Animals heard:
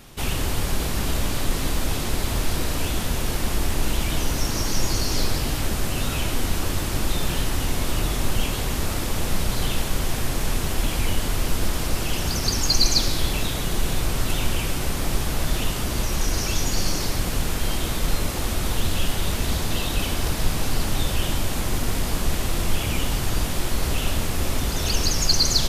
Chestnut-sided Warbler, Red-eyed Vireo